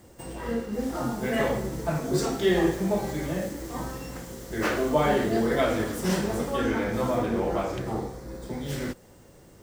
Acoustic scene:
cafe